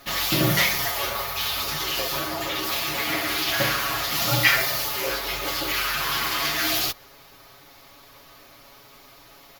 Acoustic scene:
restroom